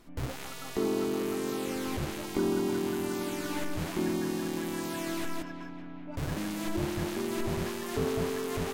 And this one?
Horribly distorted horn sound